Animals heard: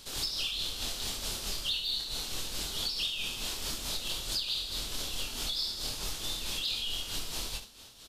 Red-eyed Vireo